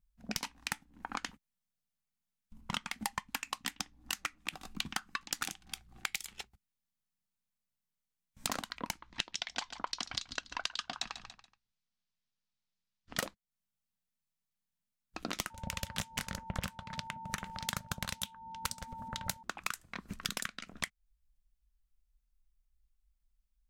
TIN CAN CRUSH
Stereo recording of a tin can being crushed.
Stereo Matched Oktava MC-012 Cardioid Capsule XY Array.